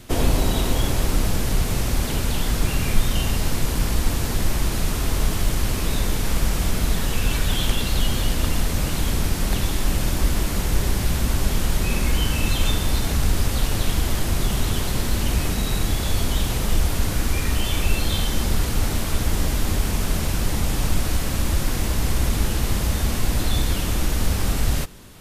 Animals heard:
Black-capped Chickadee, Blue-headed Vireo, Swainson's Thrush, Unknown